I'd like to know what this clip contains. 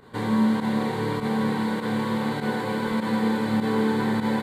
More blurred atmospheric sounds from a female vocal samples.
ambience, atmospheric, blurred, emotion, ethereal, floating, synthetic-atmospheres